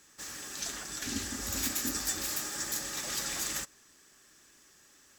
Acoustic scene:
kitchen